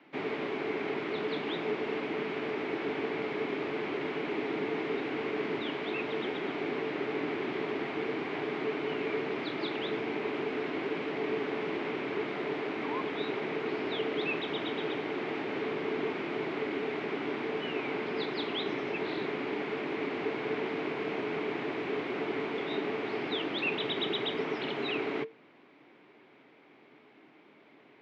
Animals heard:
Fox Sparrow